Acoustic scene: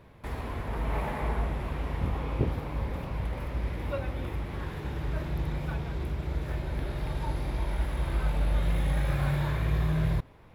residential area